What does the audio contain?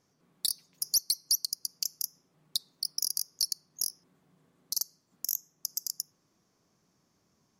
Bird Chirps
Many types of bird chirping, created by a wooden toy bird call recorded in studio.